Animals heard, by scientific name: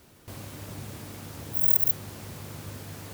Antaxius difformis